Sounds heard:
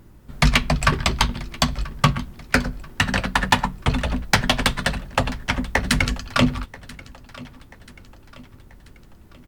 typing, domestic sounds and home sounds